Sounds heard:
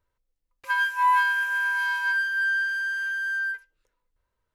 wind instrument and woodwind instrument, musical instrument, music